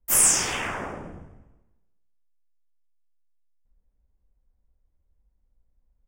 A sweeping effect made of white/square noise. Created using SFXR